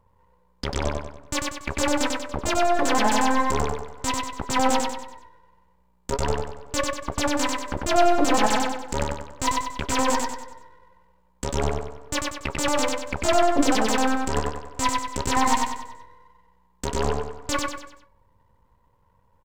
Funky loop bit